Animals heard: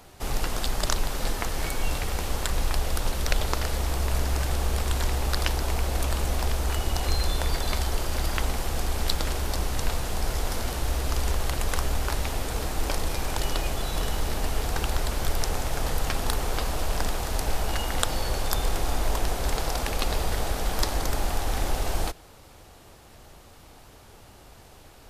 Hermit Thrush